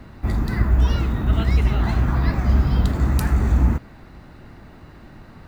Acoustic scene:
park